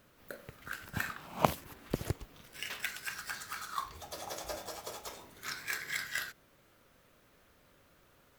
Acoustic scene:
restroom